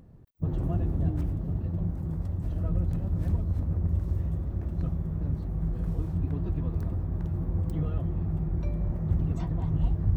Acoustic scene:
car